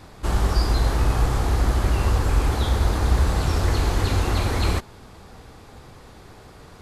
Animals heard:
Gray Catbird, Northern Cardinal